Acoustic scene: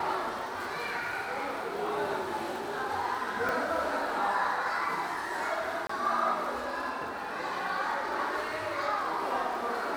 crowded indoor